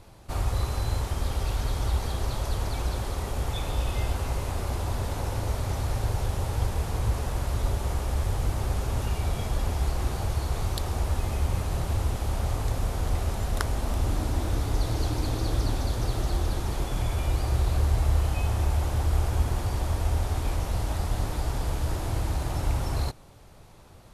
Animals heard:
Red-winged Blackbird, Song Sparrow, Swamp Sparrow, White-throated Sparrow, Wood Thrush